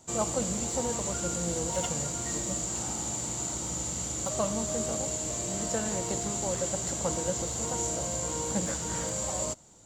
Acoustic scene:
cafe